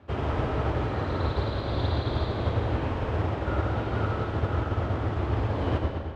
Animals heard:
American Crow, Pine Warbler, Scarlet Tanager